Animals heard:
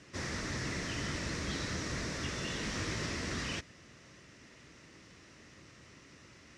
Red-eyed Vireo